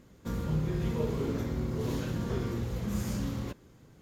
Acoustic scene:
restaurant